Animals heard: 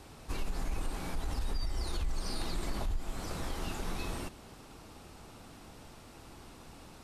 Rufous-collared Sparrow